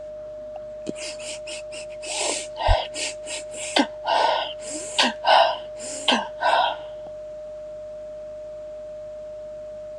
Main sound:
sniff